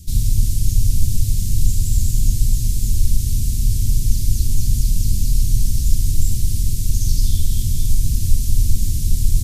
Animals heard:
Black-capped Chickadee, Nashville Warbler